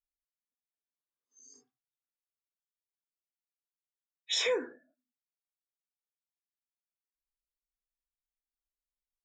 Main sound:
sneeze